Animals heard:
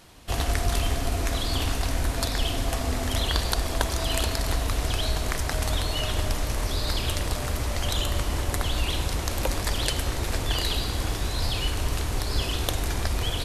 Eastern Wood-Pewee, Red-eyed Vireo